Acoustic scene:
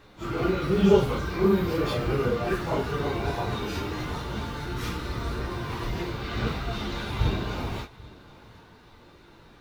restaurant